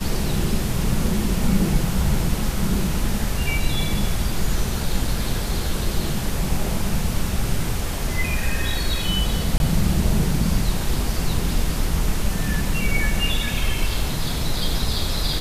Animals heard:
Common Yellowthroat, Hermit Thrush, Ovenbird, Wood Thrush